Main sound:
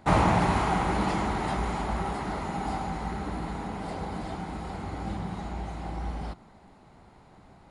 train